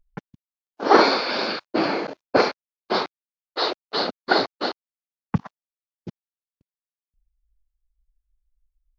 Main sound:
sniff